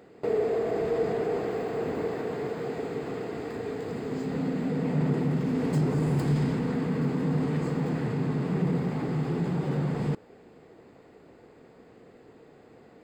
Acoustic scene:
subway